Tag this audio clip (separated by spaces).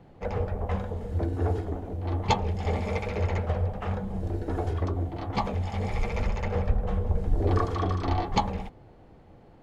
field-recording mechanical new-mexico water water-pump windmill windpump